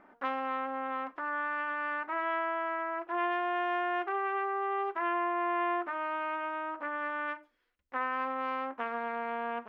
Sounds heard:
trumpet, brass instrument, musical instrument, music